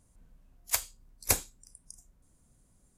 Simple, single sound of igniting the flint lighter.
cigarette, flint, ignition, lighter, smoking, spark